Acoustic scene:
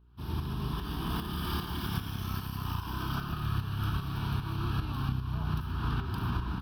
residential area